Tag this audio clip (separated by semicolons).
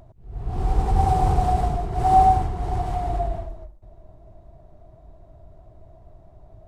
field-recording; nature